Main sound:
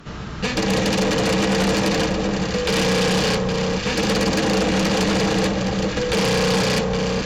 slide rail